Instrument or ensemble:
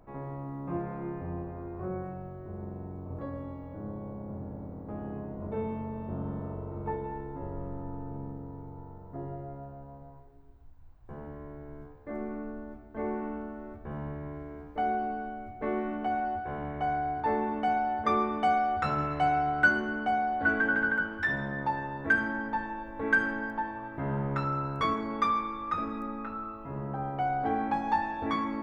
solo piano